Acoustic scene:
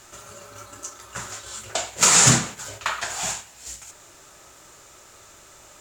restroom